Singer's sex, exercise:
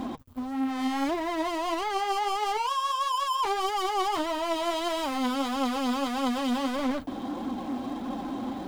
female, arpeggios